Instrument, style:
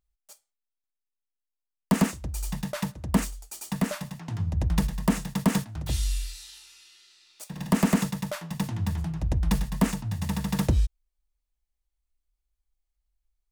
drum kit, hiphop